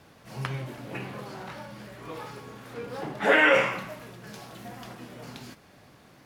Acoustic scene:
crowded indoor